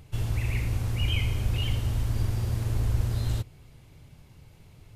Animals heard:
American Robin, Red-eyed Vireo